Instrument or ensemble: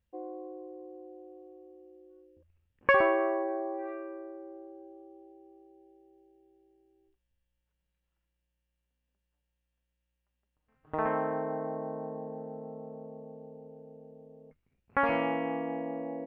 electric guitar